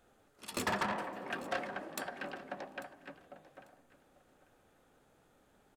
soccer table balls
This file was recorded in campus poblenou of Pompeu Fabra University specifically in the soccer table of the caffetery. The sound was recorded after pressing the balls button.
balls, campus-upf, soccer, table, UPF-CS13